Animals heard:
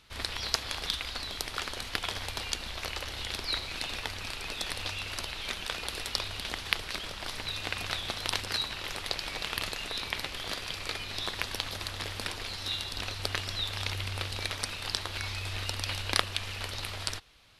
Iiwi, Omao, Red-billed Leiothrix, Warbling White-eye